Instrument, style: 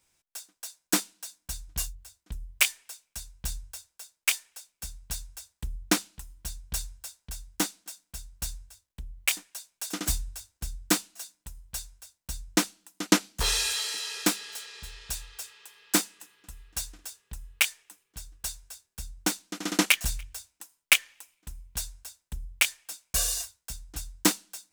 drum kit, blues